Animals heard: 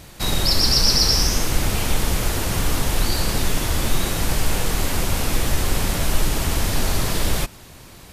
Black-throated Blue Warbler, Eastern Wood pewee